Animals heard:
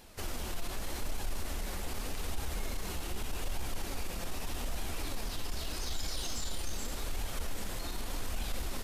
Blackburnian Warbler, Ovenbird